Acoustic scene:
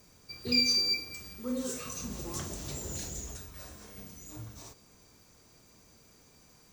elevator